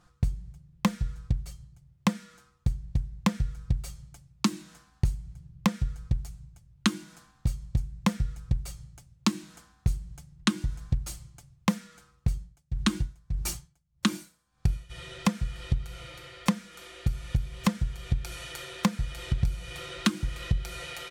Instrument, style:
drum kit, funk